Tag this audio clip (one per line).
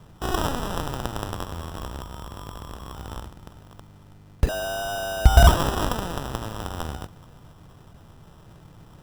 atari
lofi
noise